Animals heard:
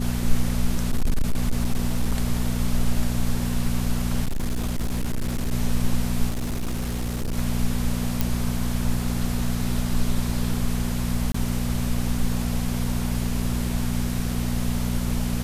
Ovenbird